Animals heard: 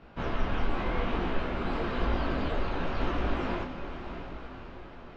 unidentified bird